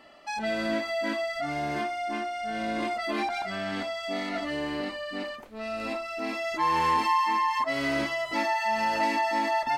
Accordion-music-clean
A melancholy short piece of accordion music.